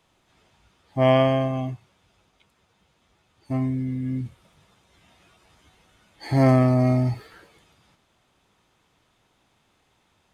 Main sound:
sigh